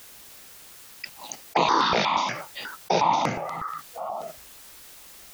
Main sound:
throat clearing